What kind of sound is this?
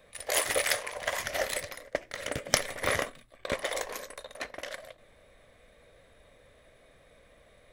Glass-Handling
Handling broken glass, recorded with Neumann TLM103
pieces, handling